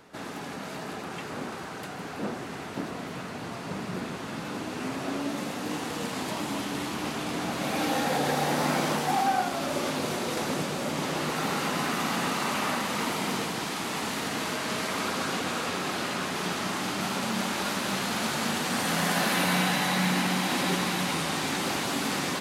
rainy city traffic
Rainy day recording of a busy street in Manhattan -- November, morning rush hour. Created using an iPhone App.